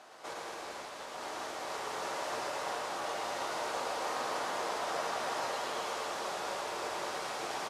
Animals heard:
Black-throated Green Warbler